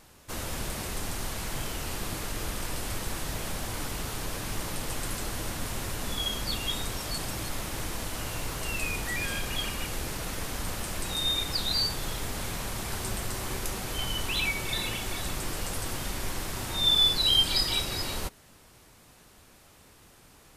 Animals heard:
Hermit Thrush